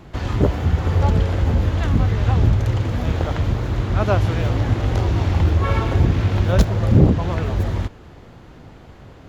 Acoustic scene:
street